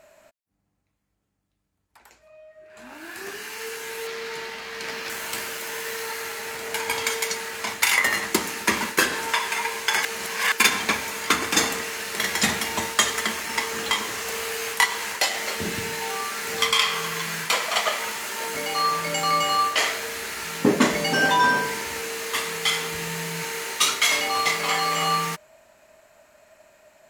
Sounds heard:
cutlery dishes, phone ringing, vacuum cleaner